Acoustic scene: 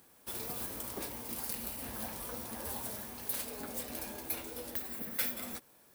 cafe